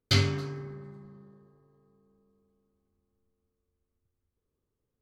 One of a pack of sounds, recorded in an abandoned industrial complex.
Recorded with a Zoom H2.
clean, percussion, percussive, city, industrial, high-quality, metallic, field-recording, metal